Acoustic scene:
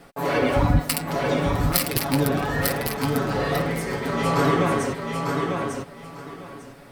crowded indoor